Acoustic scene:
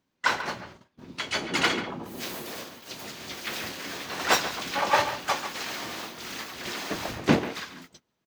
kitchen